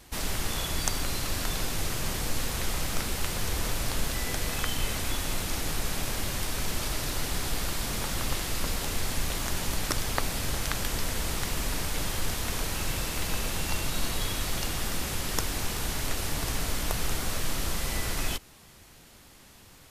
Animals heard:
Hermit Thrush